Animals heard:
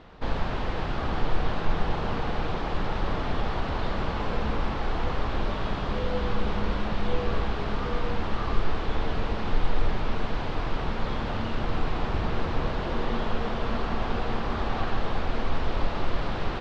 American Crow, Mourning Dove